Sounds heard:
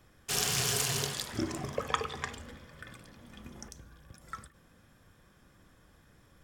sink (filling or washing), domestic sounds and home sounds